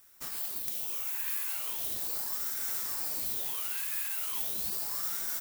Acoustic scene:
restroom